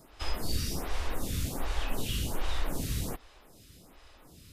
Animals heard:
Black-throated Green Warbler, Red-eyed Vireo